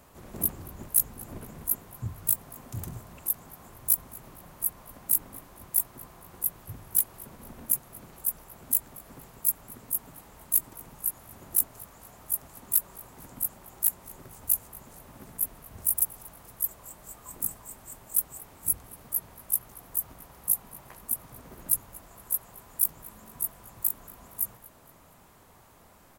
as opposed to japan, crickets in the austrian alps can become quite lonely
nature, austria, ambient, field-recording